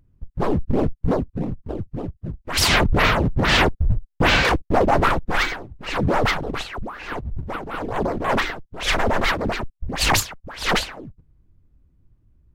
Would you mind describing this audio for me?
I finally found out that analog X's scratch application has a fader of sorts, more of a mute in the form of the right mouse button. I looked up the different "scratch" techniques and tried to make the software emulation more realistic with some simulated mixer fader action and used some different source files to scratch. These are the raw master files rendered direct to disk with little processing.
dj, scratch, vinyl